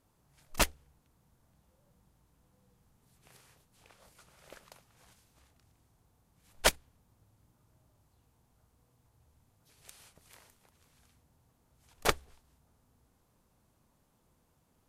newspapers large soft
gently tossing a large package of newspapers onto a porch
newspaper, soft, toss, large